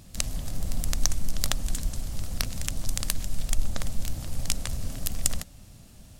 Small Bonfire
Field recording of a mild bonfire about 4' in diameter. Edited to loop.
burn, burning, crackle, fire, fireplace, flame, wood